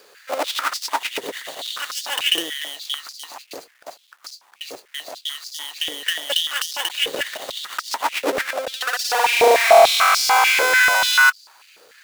tcm-racing-join glitched
a glitched version of some of the audio i made thats for if you join a multiplayer room.